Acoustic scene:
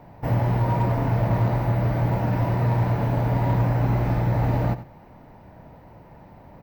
elevator